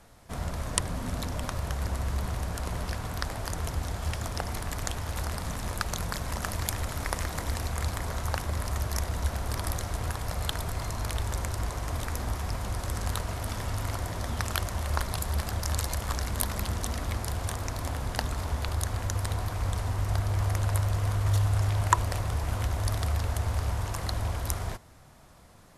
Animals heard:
Blue Jay